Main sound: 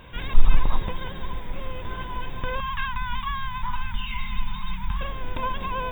mosquito